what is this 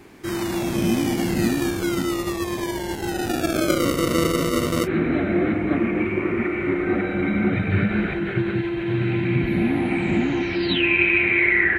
I am a Fine artist and do moving image art films. My sounds are mostly on the level of sound art and bizarre sometimes interesting stuff. Please use all of my sounds for whatever and whenever.
Ritual